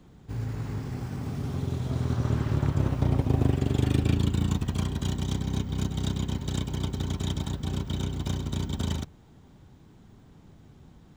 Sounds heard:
motor vehicle (road), vehicle